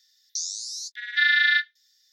Synthesized version of drone activation sound from Oblivion (2013) movie.
Synth: U-HE Zebra
Processing: None
blip, communication, drone, oblivion, signal, ui